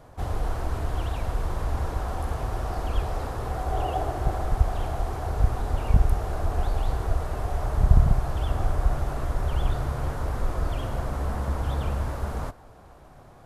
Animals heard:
Red-eyed Vireo